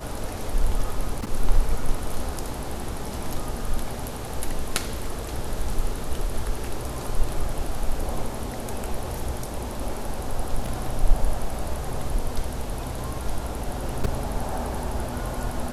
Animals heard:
Canada Goose